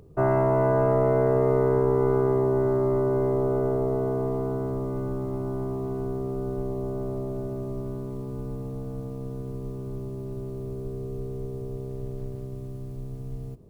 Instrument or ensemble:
grand piano